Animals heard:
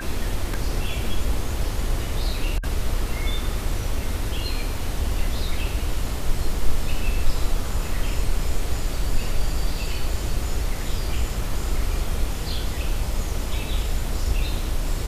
Black-throated Green Warbler, Red-eyed Vireo